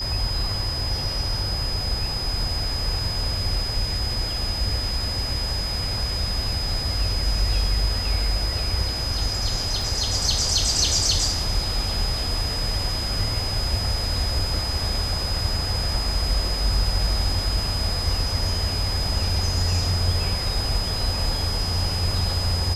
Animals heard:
Chestnut-sided Warbler, Eastern Towhee, Northern Cardinal, Ovenbird